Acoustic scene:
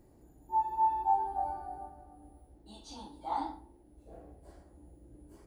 elevator